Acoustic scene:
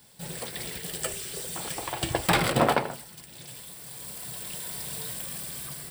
kitchen